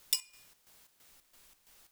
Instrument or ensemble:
triangles